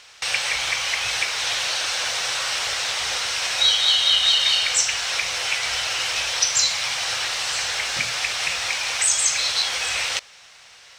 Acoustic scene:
park